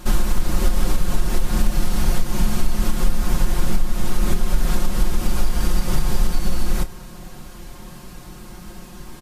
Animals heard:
Black-throated Green Warbler, Yellow-rumped Warbler